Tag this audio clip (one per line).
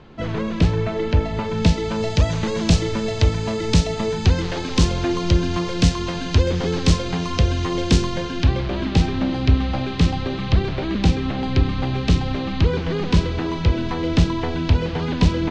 base
bass
beat
clap
dance
disco
drum
electronic
kick
leads
loop
original
pop
snare
synth
techno
Tecno
track